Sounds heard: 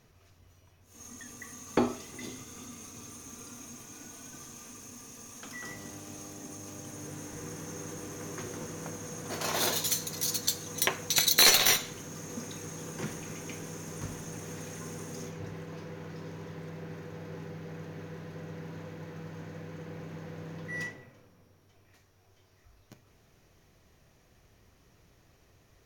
cutlery dishes, microwave, running water